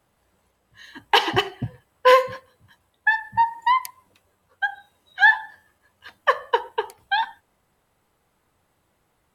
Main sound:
laughter